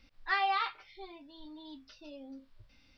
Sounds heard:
child speech and kid speaking, speech, human voice